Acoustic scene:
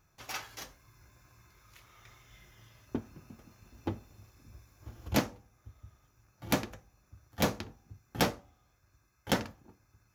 kitchen